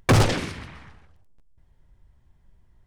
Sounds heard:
gunshot and gunfire, explosion